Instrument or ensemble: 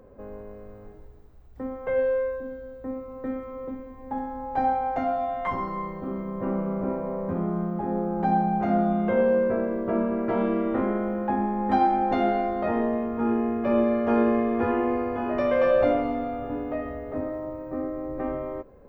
solo piano